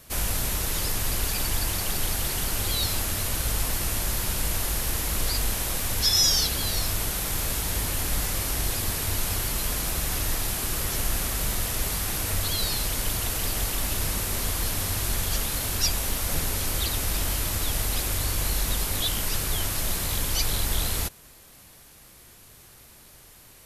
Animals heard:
Eurasian Skylark, Hawaii Amakihi, Hawaiian Hawk, House Finch